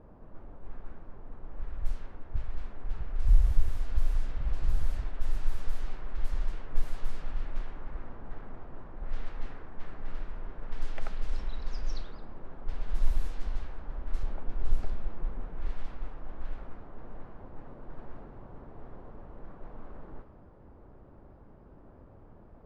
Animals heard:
Canada Warbler